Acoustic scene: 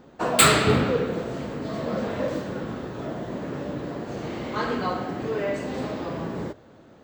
subway station